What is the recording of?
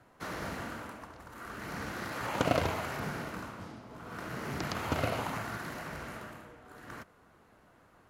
Skateboard Roll Stereo
Elementary, live, loading, midi, recording